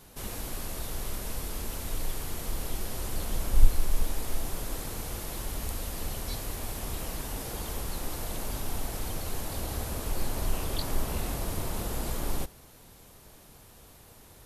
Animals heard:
Eurasian Skylark, Hawaii Amakihi